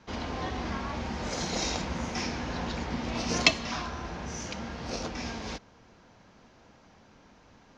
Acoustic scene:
restaurant